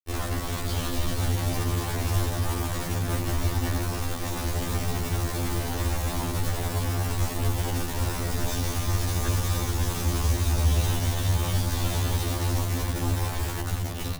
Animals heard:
Eastern Wood pewee, Mourning Warbler, Red Squirrel, Scarlet Tanager